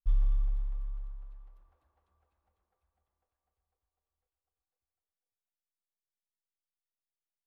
SD Low+Hi 07
Powerful sound of impact.
impact, sub, hit